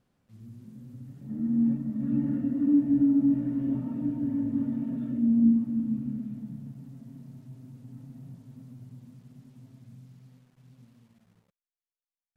CR SharktopusRoar1Depths
Sharktopus roar, distant perspective.
monster, water, octopus, roar, shark